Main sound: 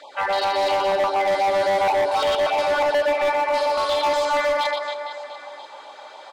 violin